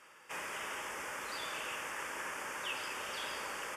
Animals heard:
Blue-headed Vireo